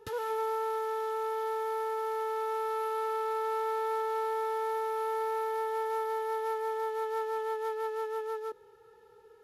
Flute Dizi C all notes + pitched semitones